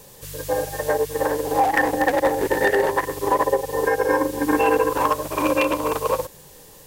Aesthetic ambient (VHS quality)
cassette, lofi, aesthetic, vhs